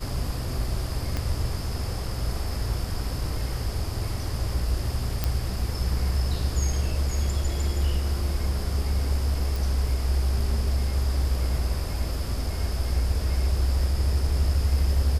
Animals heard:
Song Sparrow